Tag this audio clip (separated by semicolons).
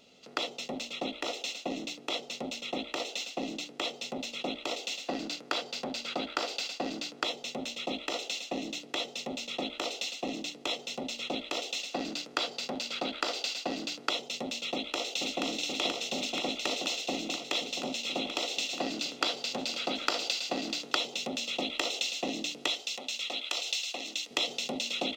crescendo; dance; electronica; harmonic